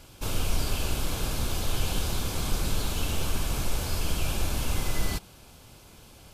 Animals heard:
Hermit Thrush, Ovenbird, Red-eyed Vireo